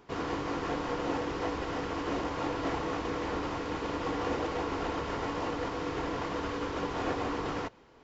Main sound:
pump